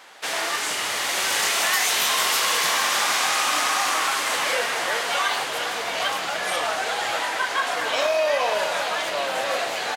street corner outside club busy people, cars pass wet
people, corner, wet, outside, busy, club, cars, street, pass